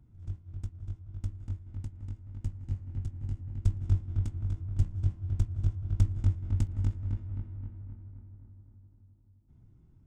up in space, echomania